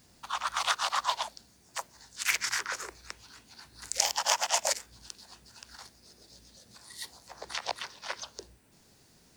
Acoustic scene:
restroom